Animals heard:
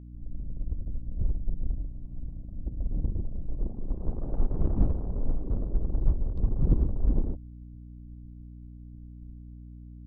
Hawaii Amakihi